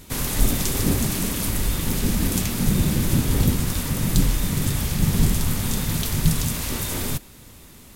A strong thunder storm passes over the island of Bermuda in the Atlantic Ocean at 4:00am. Ten thunderbolts of varying intensity can be heard against a backdrop of falling rain and singing treefrogs. Useful for tropical sounding rain storm.
deluge, downpour, field-recording, lightning, nature, rain, rain-storm, storm, thor, thunder, thunder-storm, thunderstorm, tree-frogs, tree-frogs-singing, tropical, tropical-thunder, tropical-thunder-storm, weather